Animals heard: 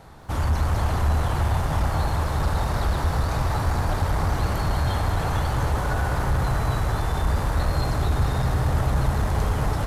American Goldfinch, Black-capped Chickadee